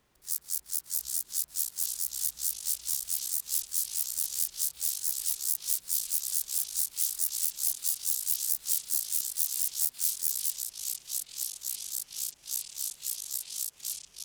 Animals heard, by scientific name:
Chorthippus vagans